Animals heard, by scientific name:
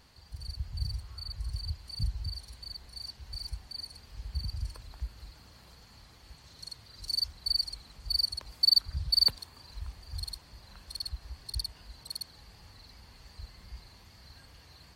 Gryllus campestris